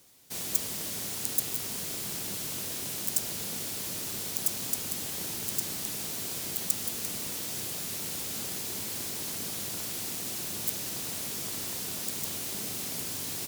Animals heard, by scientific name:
Gomphocerippus rufus